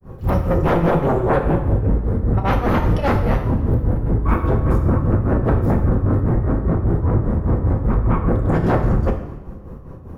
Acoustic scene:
car